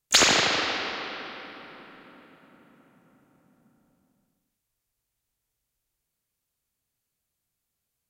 pulse responses from great british spring reverb processed with equalizers, tube preamps and compressed with analog tape